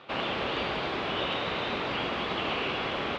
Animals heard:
Eastern Wood-Pewee, unidentified bird